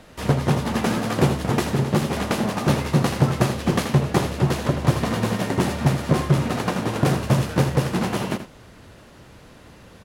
batucada far away distance barcelona
11 setembre background crowd people and radio talking in catalan
atmospheric, barcelona, background-sound, background, ambience, ambient, general-noise, batucada, away, distance, far, distant